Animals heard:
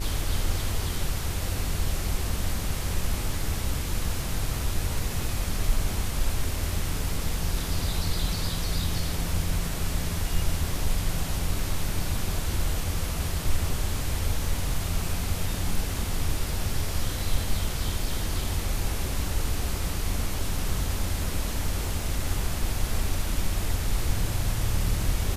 Ovenbird